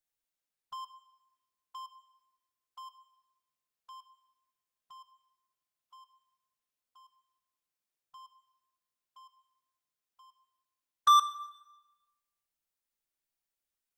flat lining beeps
Hello I am an all around artist currently going to school for my Master's in Art Education. This is the first sound that I have created to represent the sounds of the heart monitor I was on due to seizures. Hope you like it.